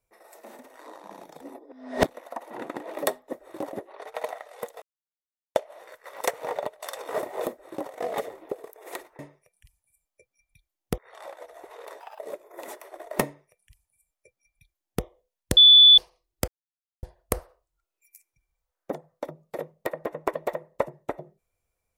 Baloon DIY Drum
Simple diy drum that I made using a baloon (:
Baloon, Drum, Drum-Kit, h5, Zoom, DIY, Drums